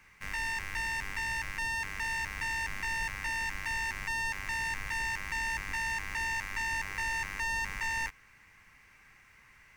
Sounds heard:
alarm